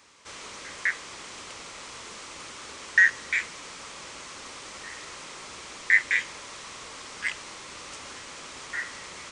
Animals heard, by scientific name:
Boana bischoffi